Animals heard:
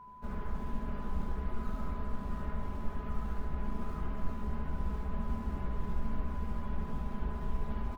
American Crow, Ovenbird, Red-eyed Vireo